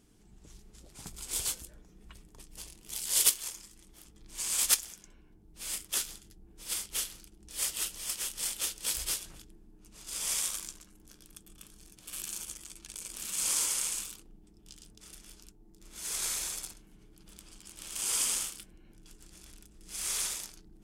Gravado em estúdio feito em garrafa de água contendo alguns grãos de arroz.
Recording in studio made with a bottle of water containing some grain of rice.
Gravado para a disciplina de Captação e Edição de Áudio do curso Rádio, TV e Internet, Universidade Anhembi Morumbi. São Paulo-SP. Brasil.
Recording for the discipline Captation and Edition of course Radio, Tv and Internet from University Anhembi Morumbi. São Paulo-SP/Brazil.